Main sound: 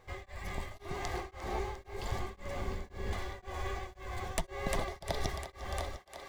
mosquito